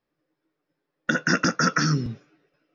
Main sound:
throat clearing